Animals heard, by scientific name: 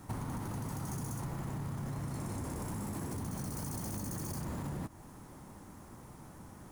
Chorthippus biguttulus